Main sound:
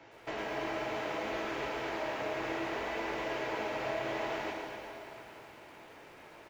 fan